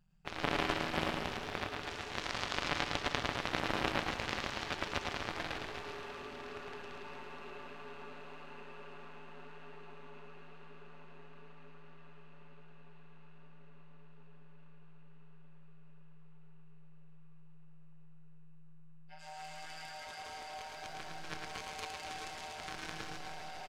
Made using tweaked samples and UVI Falcon.
All notes are hit in C, Different octaves.